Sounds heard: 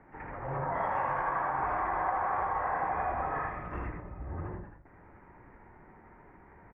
sliding door, door, domestic sounds and home sounds